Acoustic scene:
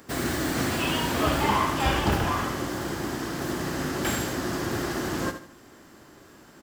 subway